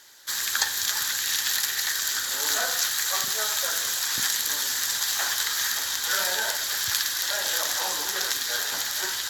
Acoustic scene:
restaurant